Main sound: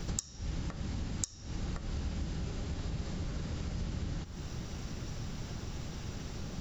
valve